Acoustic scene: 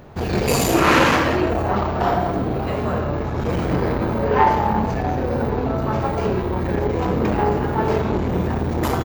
cafe